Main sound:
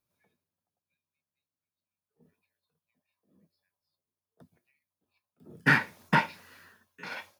cough